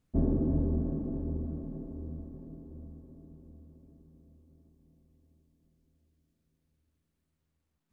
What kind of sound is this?
scary background 3
anxious, atmos, background-sound, bogey, creepy, drama, dramatic, ghost, Gothic, haunted, hell, horror, macabre, nightmare, phantom, scary, sinister, spooky, suspense, terrifying, terror, thrill, weird